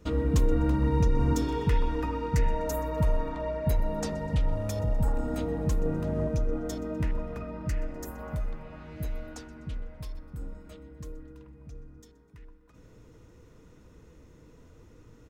filteredpiano remix
Added some subtle groove elements and synth pads.